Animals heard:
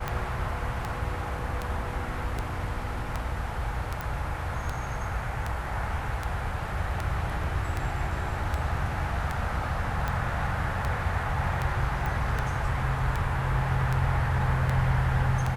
Downy Woodpecker, Ovenbird